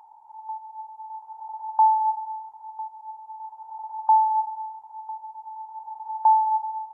A sine wave with a reverb and delay, with a reverse-reverb underneath.
ping, sonar, sub, submarine